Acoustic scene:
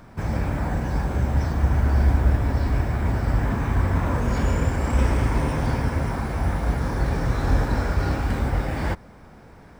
residential area